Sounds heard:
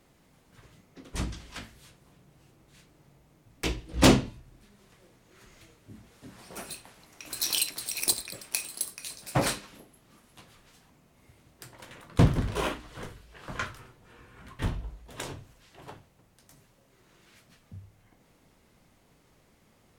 door open close, keychain, window open close